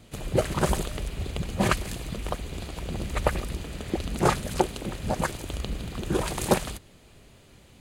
Islanti, muta kuplii, kiehuu, kuuma lähde, mutalähde / Iceland, geothermal mud boiling, bubbling, hot spring, a close sound
Savilähteen kuplintaa, pientä porinaa ja isoja, paksuja loiskahduksia. Lähiääni.
Paikka/Place: Islanti / Iceland
Aika/Date: 1981
Boil, Bubble, Clay, Field-Recording, Finnish-Broadcasting-Company, Geoterminen, Iceland, Islanti, Kiehua, Kuplat, Kuplia, Mud, Muta, Pool, Pulputtaa, Pulputus, Savi, Soundfx, Tehosteet, Yle, Yleisradio